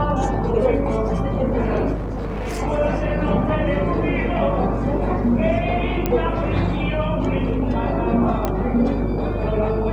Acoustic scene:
cafe